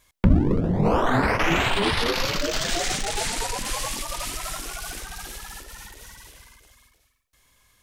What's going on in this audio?
A synthesized high tech warp drive sound to be used in sci-fi games. Useful for when a spaceship is initiating faster than light travel.
ftl, futuristic, game, gamedev, gamedeveloping, games, gaming, high-tech, hyperdrive, indiedev, indiegamedev, science-fiction, sci-fi, sfx, spaceship, video-game, videogames, warp, warp-drive, warpdrive